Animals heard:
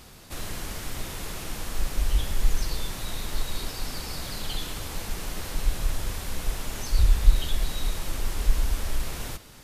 Mountain Chickadee, Western Tanager, Yellow-rumped Warbler